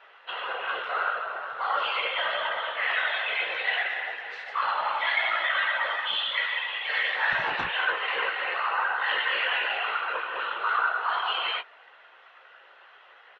buying train ticket260610
26.06.2010: about 22.00. I am buying the train ticket to Strzalkowo village where I am going to conduct ethnographic-journalist research about cultural activity. The sound of printing the ticket, paying for the ticket, the announcements. In the background general typical ambience of the main hall of the central station in the city of Poznan.
more on:
ambience, announcement, buying-ticket, cash, echo, field-recording, hall, paying, people, poland, poznan, printer, ticket-office, train-station